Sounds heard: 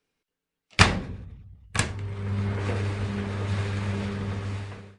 engine